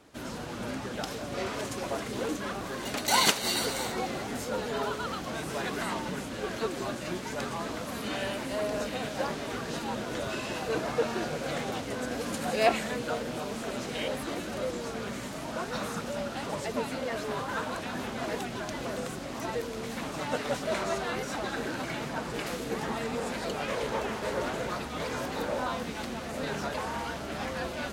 outdoor community festival crowd ext medium active walla after meal time in crowd close german and english voices and activity
medium, festival, ext, walla, crowd, community, outdoor